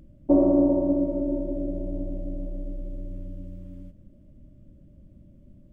Gong - percussion 11 03
Gong from a collection of various sized gongs
Studio Recording
Rode NT1000
AKG C1000s
Clock Audio C 009E-RF Boundary Microphone
Reaper DAW
bell, chinese, clang, drum, gong, hit, iron, metal, metallic, percussion, percussive, ring, steel, temple, ting